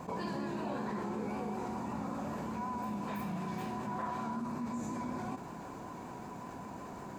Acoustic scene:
restaurant